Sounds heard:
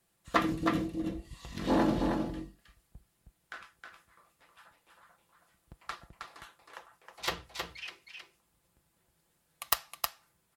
door open close, footsteps, light switch